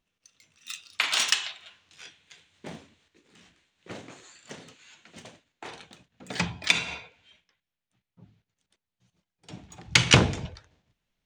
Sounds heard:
door open close, footsteps, keychain